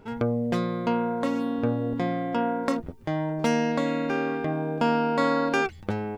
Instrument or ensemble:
acoustic guitar